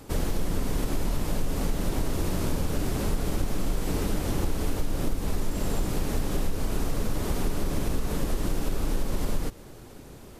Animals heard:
Cedar Waxwing